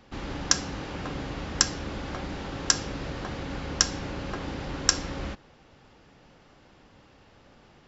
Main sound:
valve